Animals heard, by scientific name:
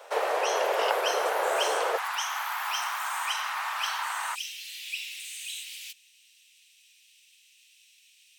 Yoyetta cumberlandi